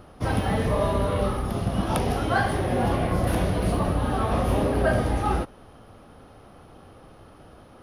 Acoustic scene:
cafe